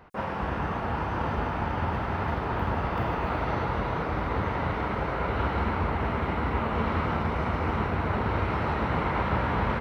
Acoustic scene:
street